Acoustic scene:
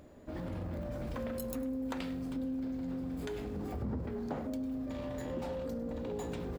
restaurant